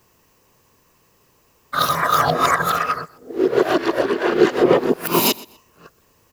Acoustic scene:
restroom